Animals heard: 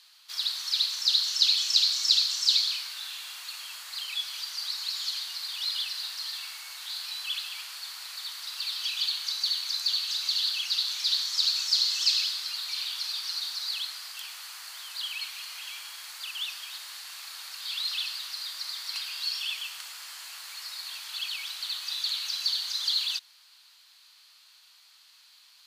Chestnut-sided Warbler, Hermit Thrush, Ovenbird, Red-eyed Vireo